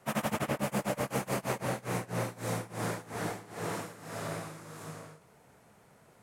Sweep down - mod. 1
sweeper down cut heavy processed and layered
source file:
digital, experimental, freaky, fx, glitch, lo-fi, loud, noise, sound-design, sound-effect, strange, weird